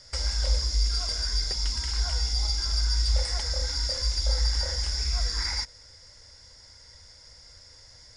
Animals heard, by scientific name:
Boana albopunctata, Boana lundii, Physalaemus cuvieri